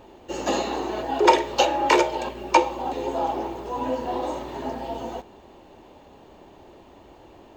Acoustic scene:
cafe